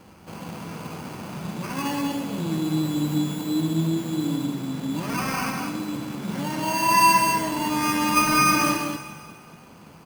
2 cats having an argument